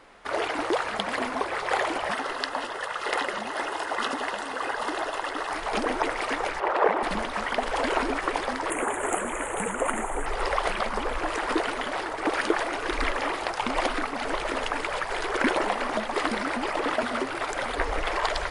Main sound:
stream or river